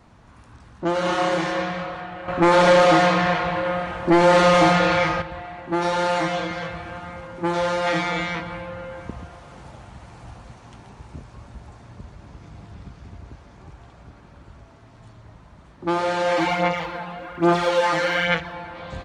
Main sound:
fire alarm